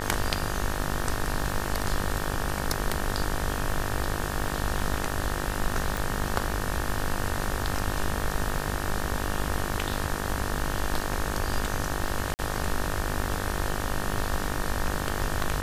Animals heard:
Black-throated Green Warbler